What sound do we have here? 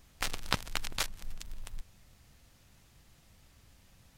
Short clicks, pops, and surface hiss all recorded from the same LP record.
analog, glitch, noise, record